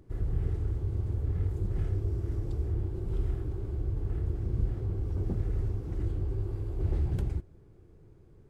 Ride in the passenger wagon at night. The train passes a waypoint arrow. Snoring passengers.
Recorded 30-03-2013.
XY-stereo.
Tascam DR-40, deadcat